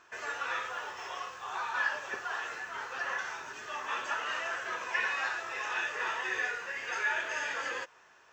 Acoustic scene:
crowded indoor